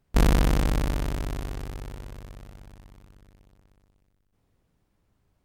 sawtoothc1g1thing
Got bored and tried making something with Audacity. Here's the very slightly seismic charge sounding result.